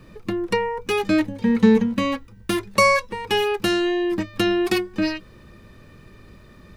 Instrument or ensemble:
acoustic guitar